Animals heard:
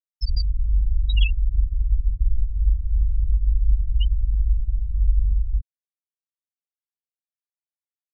Canada Warbler, Red-eyed Vireo